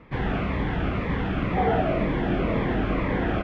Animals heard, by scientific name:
Uromenus brevicollis